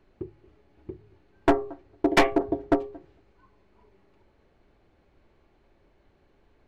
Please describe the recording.
hybrid roll
bingi, congo, rasta, reggae